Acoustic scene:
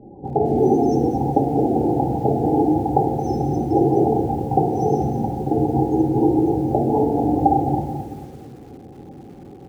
kitchen